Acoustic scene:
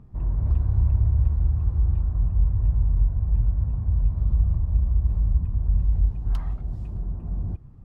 car